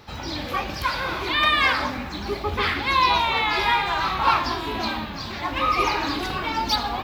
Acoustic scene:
park